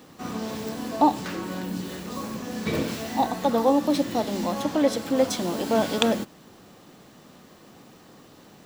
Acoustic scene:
cafe